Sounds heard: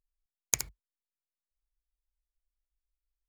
finger snapping, hands